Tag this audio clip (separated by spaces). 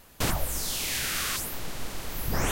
beam-me-up teleport scifi tf2 noise beam-me-up-scotty teleporter